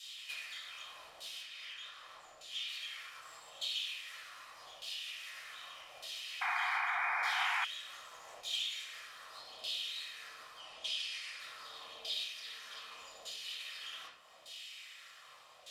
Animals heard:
Black-and-white Warbler, Brown Creeper, Eastern Wood pewee, Ovenbird, Red-eyed Vireo, Tufted Titmouse, Yellow-rumped Warbler